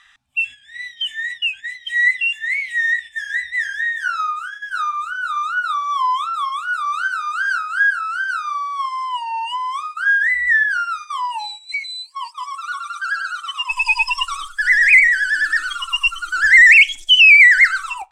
A woodwind thing with a fipple, no tone holes, and a piston at the far end for changing pitch. (Honestly, I don’t know what its name is in English nor in Russian. If you do—comment, please!)
Recorded by Sony Xperia C5305.
Update: horay, now I know its name.
woodwind, bird, cartoon, descending, swanee-whistle, pipe, ascending, fx, slide-whistle